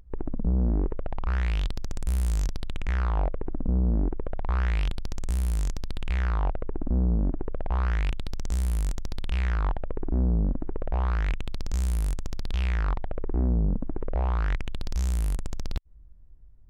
bass stretch 3
Raw analog Bass stretch sounds, oscillating goodness, from my Moog Little Phatty + the CP-251 voltage attenuator plugged into the pitch cv control
analog, bass, stretch, synth